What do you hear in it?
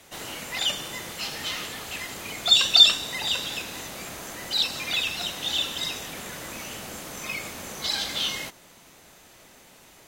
Coonabarabran Rural Atmos 2
Rural atmospheric recording. Birds, insects. Low intensity with a few bird peaks. Recorded on LS10
atmospheric, australia, birds, countryside, field-recording, insects, rural